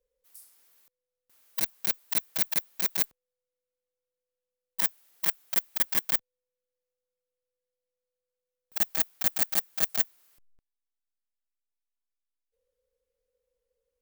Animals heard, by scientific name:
Tessellana tessellata